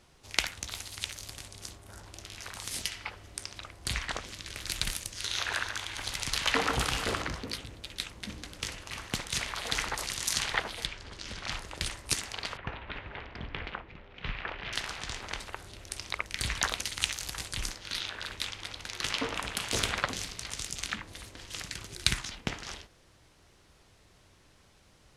cauliflower compilation2
The cauliflower samples from the vegetable store sample pack were compiled in a one minute arrangement. Some pitch-alterations (mainly lowering randomly per track) were added in busses for the broader sounds. Furthermore a reverb to juicy it up.
vegetable, raunched, filth, processed, debris, dirth, horror, water